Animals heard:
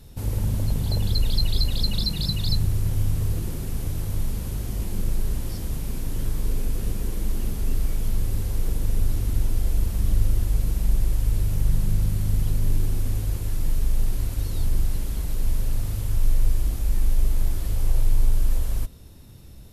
Hawaii Amakihi